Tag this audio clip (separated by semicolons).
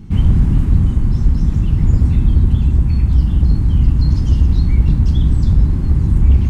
birds; birdsong; city; countryside; field-recording; morning; nature